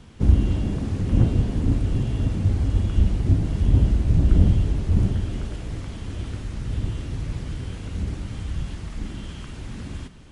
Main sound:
thunder